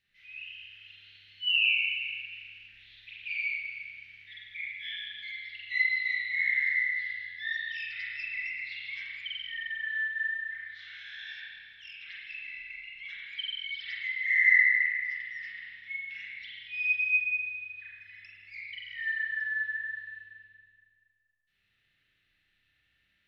bird sound Pyrrhula pyrrhula